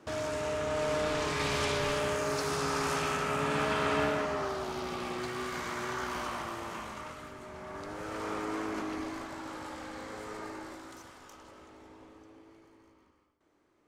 snowmobiles pass by nearby short